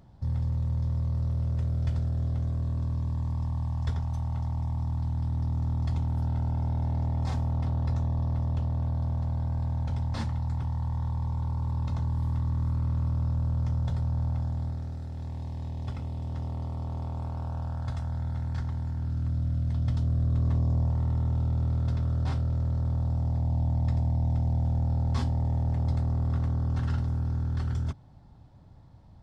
tube radio shortwave longwave noise low hum
Low hum noisy signal, captured on an old tube radio with a long antenna.